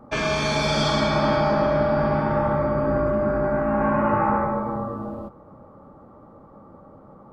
cymbal resonances
cymbal orocessed samples remix
transformation, percussion, cymbal